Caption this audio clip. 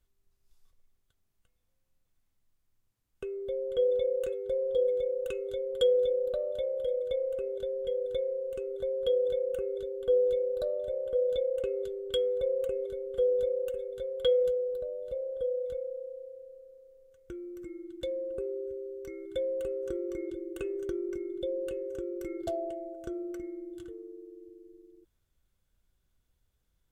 Kalimba melody 2
Kalimba original melody
kalimba, melody, thumb-piano